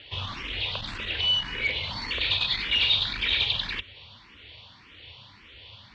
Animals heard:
Apapane